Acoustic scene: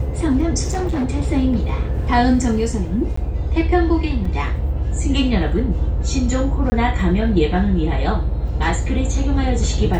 bus